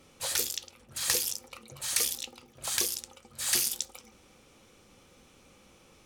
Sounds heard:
water tap and faucet, domestic sounds and home sounds